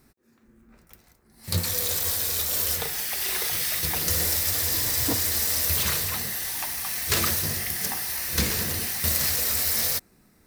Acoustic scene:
kitchen